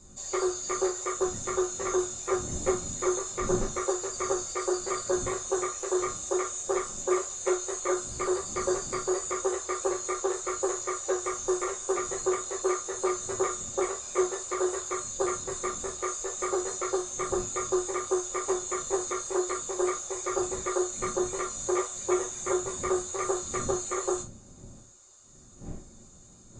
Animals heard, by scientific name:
Boana faber